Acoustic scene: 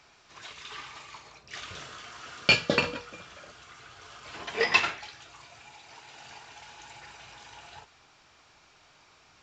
kitchen